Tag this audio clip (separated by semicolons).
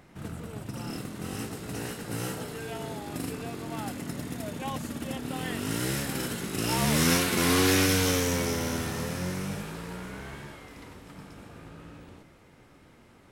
engine; ignition; piaggio; start; vespa